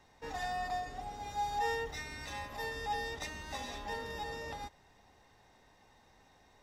Chinese Violin - The Enchanted Sound of the Erhu
In Beijing's Donghuamen area, a blind man plays the Erhu (二胡) -mostly known as Chinese violin- on the sidewalk of Donganmen street -the street that connects with the East door of the Forbidden City.
A two-stringed bowed instrument, the Erhu produce one of the most characteristics sounds of China.
Transit noise behind, this direct recording was made with my old ZOOM. At the end, after a coin hit the can of the street musician, the man said, 谢谢 [xie,xie], thanks!